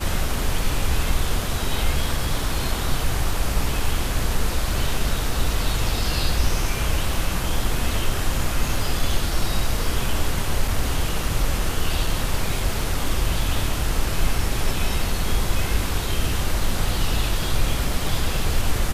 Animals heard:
Black-capped Chickadee, Black-throated Blue Warbler, Brown Creeper, Red-eyed Vireo